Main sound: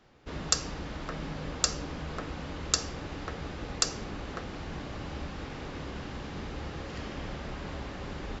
valve